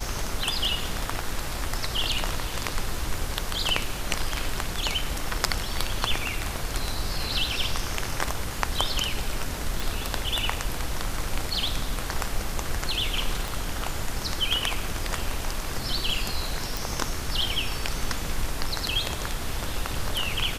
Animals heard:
Black-throated Blue Warbler, Black-throated Green Warbler, Red-eyed Vireo